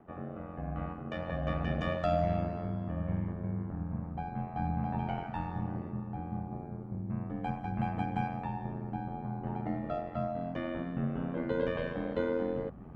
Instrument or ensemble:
solo piano